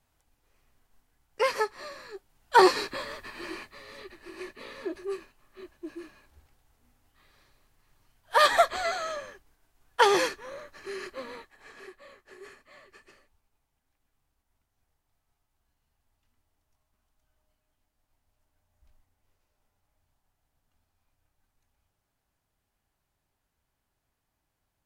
Female stabbed gasp
air, voice